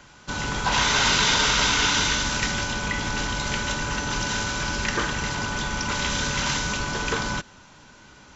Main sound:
pump